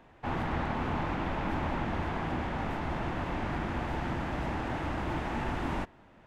STE-041 walking through tunnel
Walking through a large tunnel while cars drive through.
car, drive, reverberation, city, reverb, echo, tunnel